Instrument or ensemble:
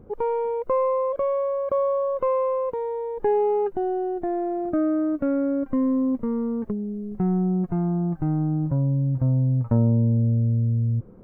electric guitar